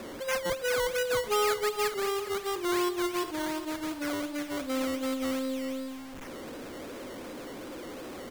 Part of the Good-sounds dataset of monophonic instrumental sounds.
instrument::sax_alto
note::C
good-sounds-id::6632
mode::natural minor